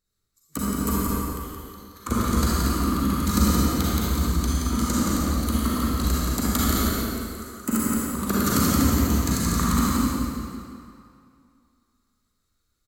Typing (HP laptop)
Me typing on the keyboard of this very laptop from which I am uploading this sound. Recorded with HQ Recorder for the iPhone.
typing, keys, office, computer, tech, messaging, key, text, keyboard, pc, Lenovo, technology, message